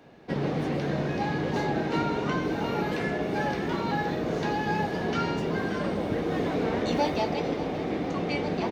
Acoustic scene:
subway